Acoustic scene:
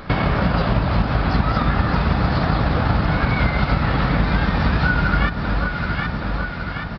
residential area